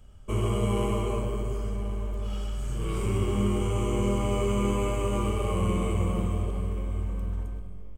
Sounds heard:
singing, musical instrument, human voice, music